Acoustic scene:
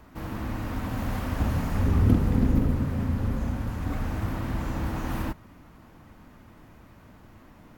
bus